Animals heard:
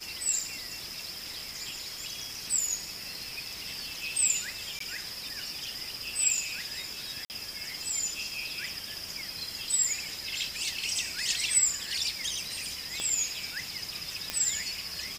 Southern Black-Flycatcher